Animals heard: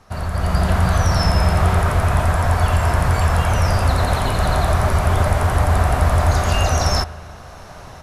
Red-winged Blackbird, Song Sparrow, Swamp Sparrow